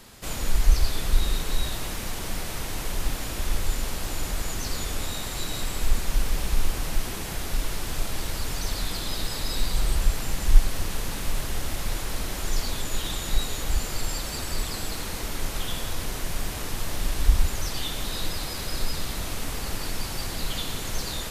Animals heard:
Golden-crowned Kinglet, Mountain Chickadee, Western Tanager, Yellow-rumped Warbler